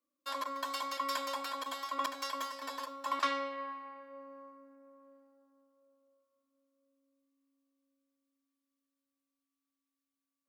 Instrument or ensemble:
dan tranh